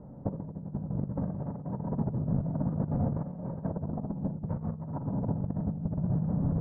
GGB 0313 suspender NE21SE
Contact mic recording of the Golden Gate Bridge in San Francisco, CA, USA at NE suspender cluster 21, SE cable. Recorded February 26, 2011 using a Sony PCM-D50 recorder with Schertler DYN-E-SET wired mic attached to the cable with putty. Near the north tower, sound is dampened and has less cable, more vehicular noise.
bridge, cable, contact, contact-mic, contact-microphone, DYN-E-SET, field-recording, Golden-Gate-Bridge, Marin-County, mic, PCM-D50, San-Francisco, Schertler, Sony, steel, wikiGong